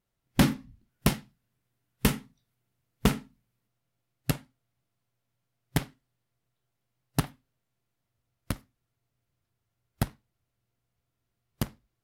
Boxing - Sounds of Block
Sound of block in boxing in several different dynamics.
Thanks a lot and have fun!
Block, Boxing, effect, fight, fighting, fist, fists, gloves, h1, man, mono, punch, SFX, sound, soundeffect, sport, woman, zoom